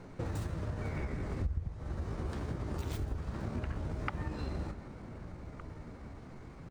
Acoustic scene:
park